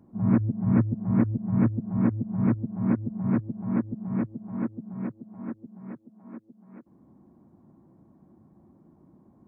The Torrent
Reversed and delayed falling synth melody
[BPM: 105]
[Key: ~A minor]
Arp, The, FX, Delay, Loop, Water, Bounce, Reverb, Peer-to-Peer, BPM, Synth, Torrent, Rvb, 105, minor, Drowning